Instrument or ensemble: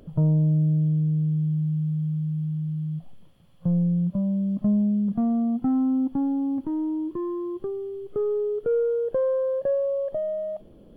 electric guitar